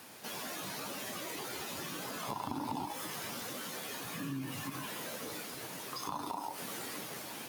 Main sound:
sniff